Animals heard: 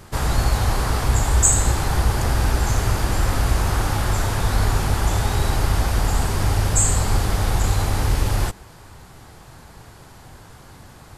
unidentified bird